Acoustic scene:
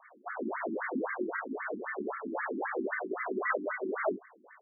restaurant